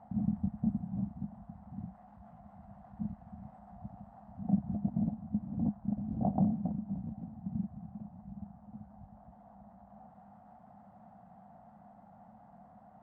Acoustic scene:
residential area